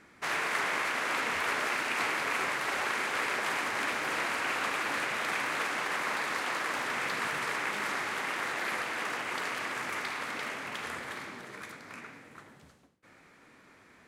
This was recorded with a Zoom in a philharmonie concert.
orchestra, crowd, applaus